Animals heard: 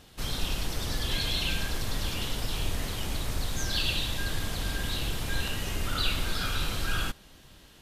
American Crow, Blue Jay, Chipping Sparrow, Ovenbird, Red-eyed Vireo